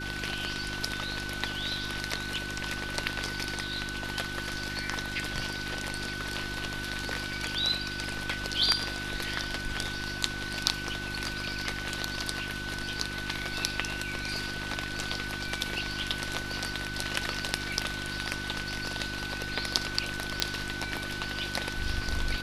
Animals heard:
Apapane, Iiwi, Omao, Red-billed Leiothrix